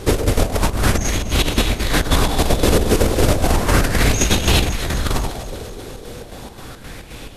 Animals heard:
Black-capped Chickadee